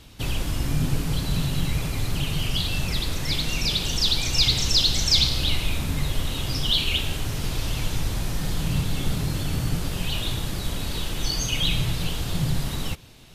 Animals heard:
Eastern Wood pewee, Ovenbird, Red-eyed Vireo, Rose-breasted Grosbeak, Veery, Winter Wren